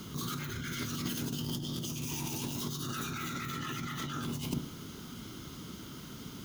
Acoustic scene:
restroom